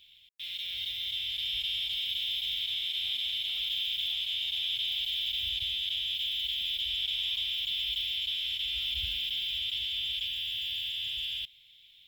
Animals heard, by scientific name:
Diceroprocta grossa